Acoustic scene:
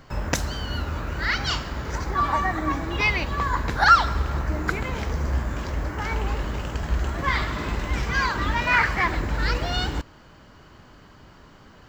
park